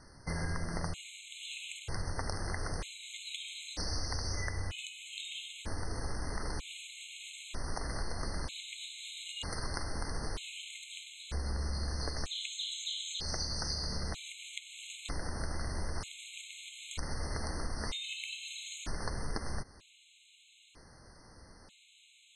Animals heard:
Black-throated Blue Warbler, Ovenbird, Red-eyed Vireo, Wood Thrush